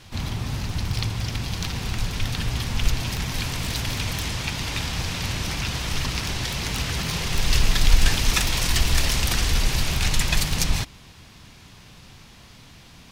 WindblownLeavesSkitteringAcrossAsphaltOct31st2014
A recording of dry leaves skittering across an asphalt parking lot around 2:00PM on a Friday afternoon. I feel this recording captures the serene, but sad, sound of dry leaves in the fall being scattered about by a strong North wind.
Recording made with the Marantz PMD661-Oade, and the incredible Beyerdynamic ME58 microphone. Since this particular microphone is a dynamic microphone, I had to crank my record gain up to 7. I was really happily surprised that the sometimes un-listenable wind-roar and wind rumble is barely noticeable on this recording......
Emjoy this Autumn Soundscape.
autumn, field-recording, gust, gusts, leaves, trees, wind, windy